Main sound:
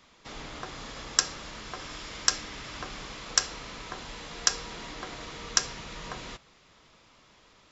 valve